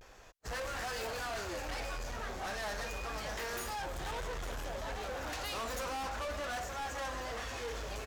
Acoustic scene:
restaurant